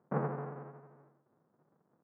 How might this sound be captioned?
Metal container hit medium
Hitting a metal container